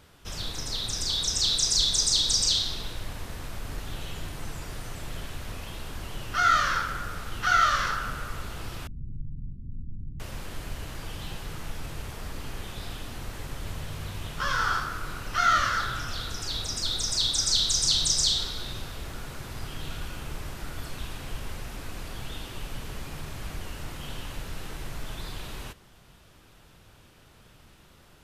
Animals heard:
American Crow, Golden-crowned Kinglet, Ovenbird, Red-eyed Vireo